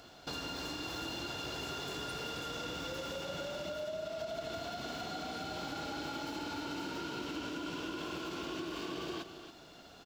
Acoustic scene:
subway station